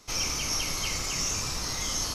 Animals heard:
Cinereous Tinamou, Gray-fronted Dove, Hauxwell's Thrush, White-winged Becard, unidentified bird